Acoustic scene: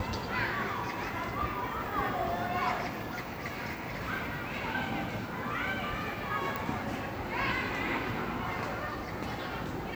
park